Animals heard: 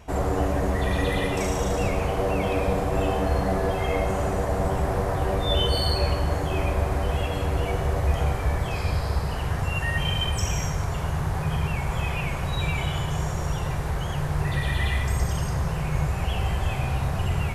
American Robin, Wood Thrush